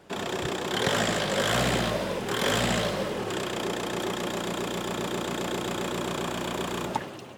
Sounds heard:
engine